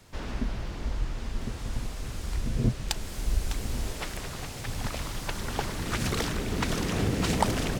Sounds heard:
waves and surf, ocean, water